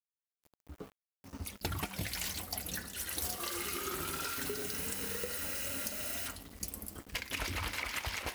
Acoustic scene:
kitchen